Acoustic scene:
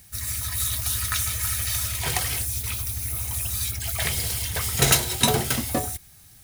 kitchen